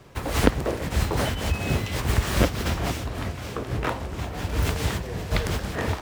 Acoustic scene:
elevator